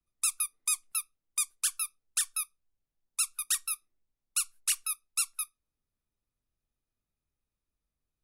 rubber duck small 1
duck, rubber, squeek